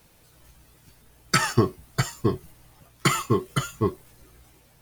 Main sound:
cough